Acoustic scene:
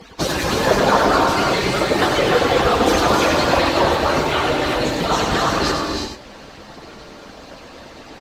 crowded indoor